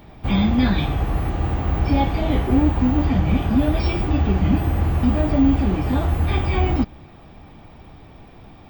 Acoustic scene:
bus